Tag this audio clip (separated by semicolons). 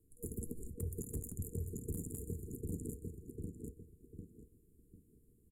rocks; tumble; dropped